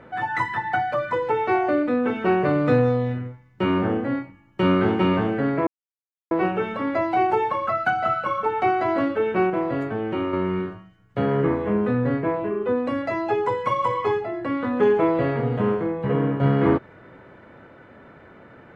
Practice Files from one day of Piano Practice (140502)
Piano, Practice